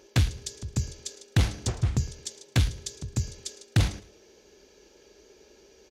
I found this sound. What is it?
hot drop
Chiled out little loop constructed with Sonar and NI Battery.